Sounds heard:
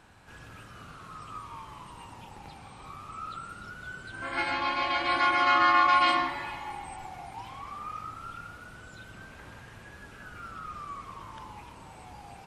motor vehicle (road), siren, vehicle, alarm